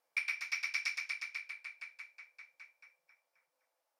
claves decres
This pack contains samples of claves, a type of percussion instrument. Included are hits at various dynamic levels and some effects.
click, sticks, wood, percussion, latin, orchestral, claves